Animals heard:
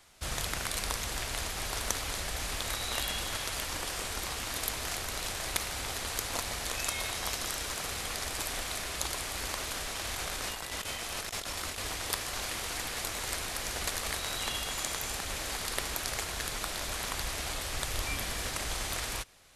Wood Thrush